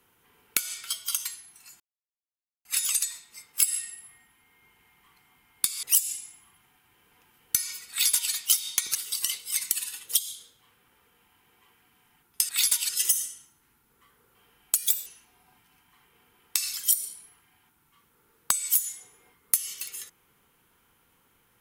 Sword slides
Made with a table knife and a dagger